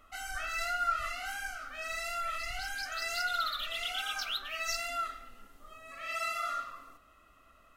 Plaka Forest
A few peacocks calling.